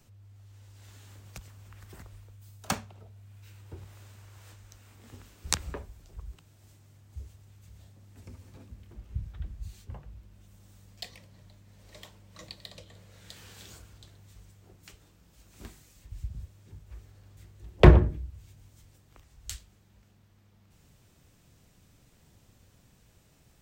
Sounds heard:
footsteps, light switch, wardrobe drawer open close